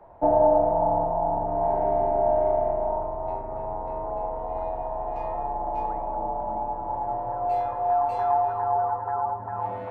Dronnie Darko
Different drones mix
Ambient, Drone